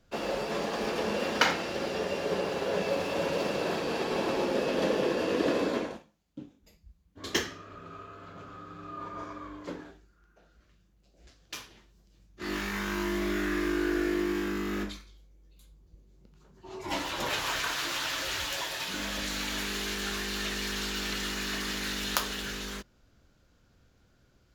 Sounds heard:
coffee machine, footsteps, light switch, toilet flushing